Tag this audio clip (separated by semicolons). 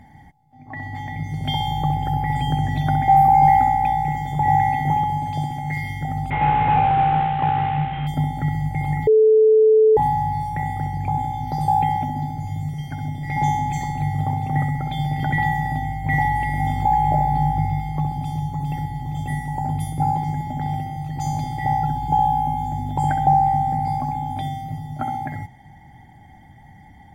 bells; ding; ring; stereo; water; windchime